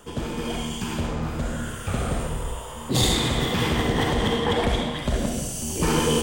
Questionable nonsensical music like noise
evil, Laughing, voice, weird